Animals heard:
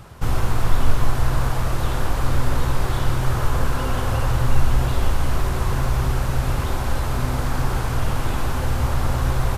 Tufted Titmouse